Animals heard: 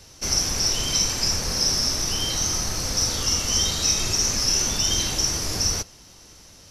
Black-billed Thrush, Bluish-fronted Jacamar, Piratic Flycatcher